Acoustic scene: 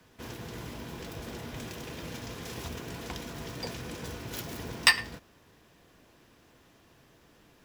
kitchen